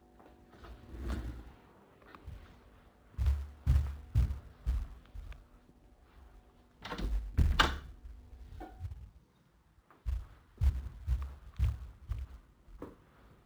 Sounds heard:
door open close, footsteps